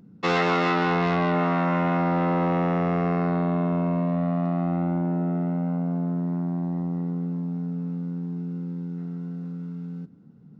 Two octaves of guitar power chords from an Orange MicroCrush miniature guitar amp. There are two takes for each octave's chord.
power-chords, amp, guitar, distortion